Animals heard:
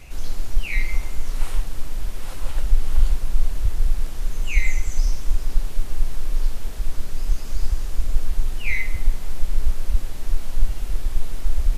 American Redstart, Veery